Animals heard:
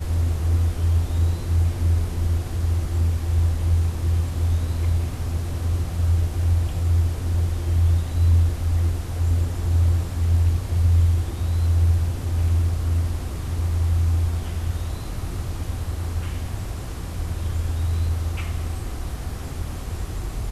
Common Grackle